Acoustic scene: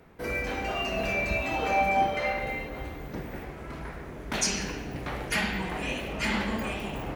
subway station